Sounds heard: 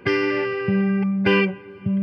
electric guitar, guitar, plucked string instrument, musical instrument, music